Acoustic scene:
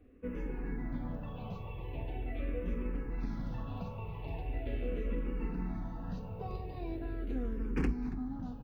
car